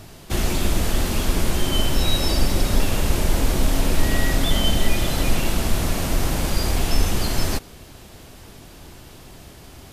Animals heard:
Hermit Thrush, Ovenbird, Red-eyed Vireo